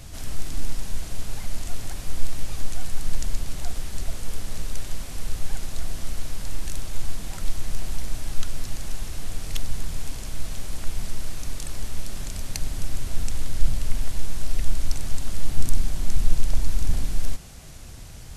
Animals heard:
Hawaiian Petrel